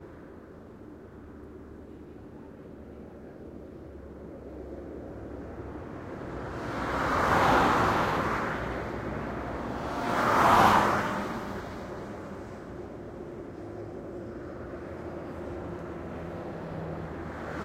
Several cars cross the highway at high speed
The recording was made very near of the highway. Several cars, motorcycles and trucks passing.
ambient, cars, field-recording, highway, speed